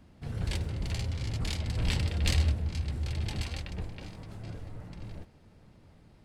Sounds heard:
vehicle